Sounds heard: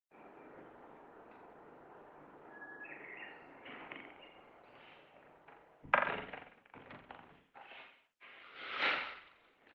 footsteps, window open close